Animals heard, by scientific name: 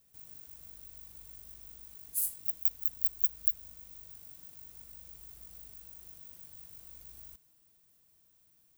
Poecilimon propinquus